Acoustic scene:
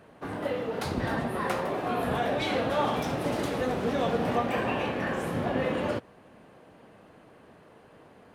subway station